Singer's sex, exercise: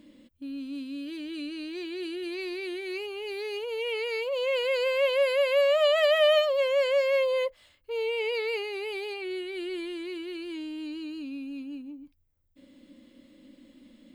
female, scales